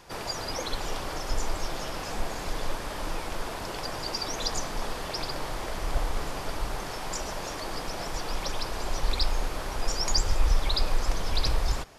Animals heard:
Cabanis's Wren